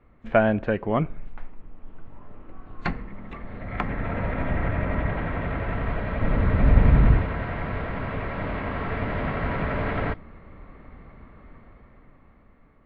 180081 Oven Fan 01
The noise of an oven fan humming
Hum, OWI, Appliance, Baking, Oven, Cooking, Fan, Kitchen